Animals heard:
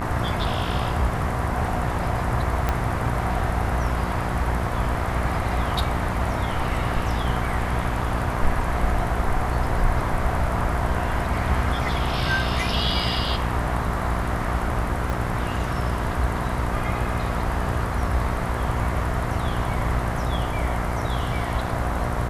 Northern Cardinal, Red-winged Blackbird